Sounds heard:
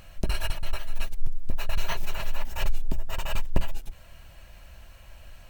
writing, domestic sounds and home sounds